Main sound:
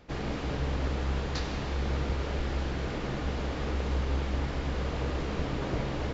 fan